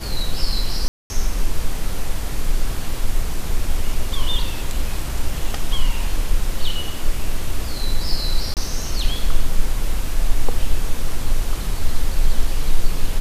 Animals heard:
Black-throated Blue Warbler, Blue-headed Vireo, Ovenbird, Yellow-bellied Sapsucker